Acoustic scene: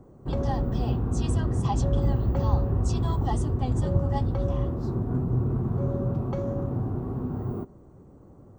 car